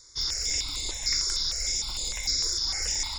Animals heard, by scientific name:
Boana albopunctata